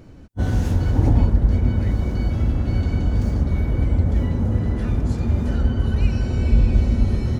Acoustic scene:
car